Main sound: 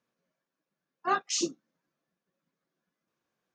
sniff